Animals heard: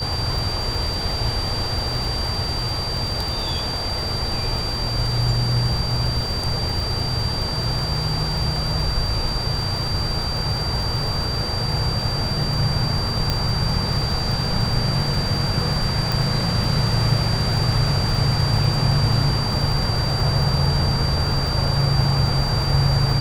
Blue Jay